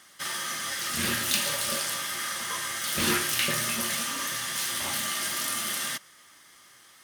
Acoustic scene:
restroom